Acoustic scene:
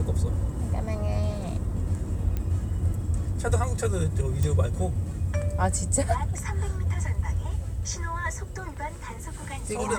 car